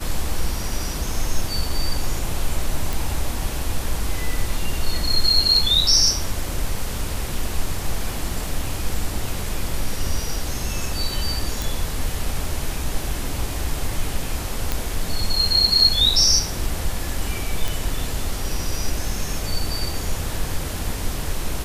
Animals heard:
Black-throated Green Warbler, Hermit Thrush